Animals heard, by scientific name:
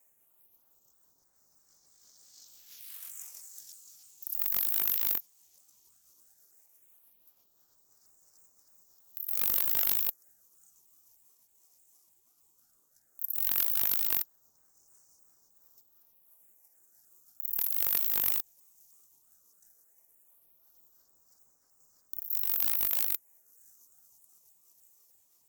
Saga hellenica